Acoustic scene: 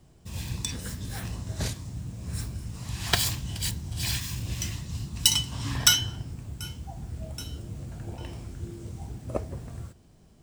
park